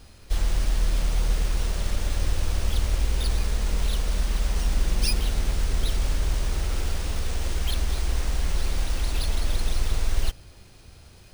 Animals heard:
Hawaii Amakihi, House Finch